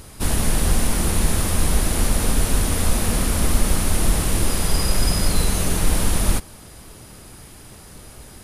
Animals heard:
Black-throated Green Warbler